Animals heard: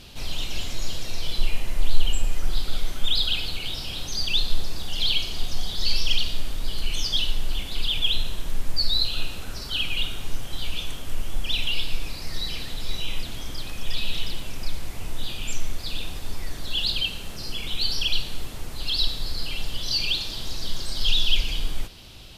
American Crow, Black-and-white Warbler, Chestnut-sided Warbler, Ovenbird, Red-eyed Vireo